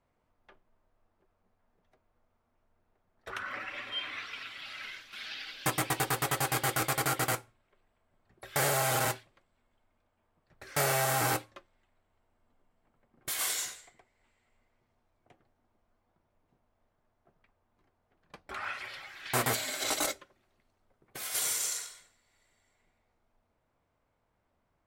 the compression hiss as the soda machine fills the water with CO2, then the pressure release valve kicks in